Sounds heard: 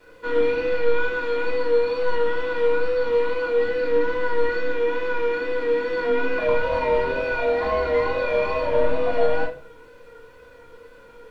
phone ringing, vacuum cleaner